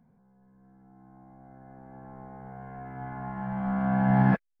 Piano reverse
Creation date: 14 - 60 - 2017
Details of this sound:
Subject of recording:
- Object : Upright piano
- Material : Wood and strings
- peculiarity : quite high
Place of capture:
- Type : Inside
- resonance : None
- Distance from source : above
Recorder:
- Recorder : Tascam DR-40 V2
- Type of microphone used : Condenser microphone
- Wind Shield : None
Recording parameters:
- Capture type : Mono
Software used:
- FL Studio 11
FX added:
- Edison : Remove noise, reverse spectrum and suppress reverb
reverse, instrument, effect, key, piano, note, upright, ropes